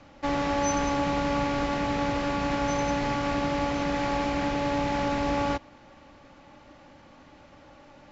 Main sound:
fan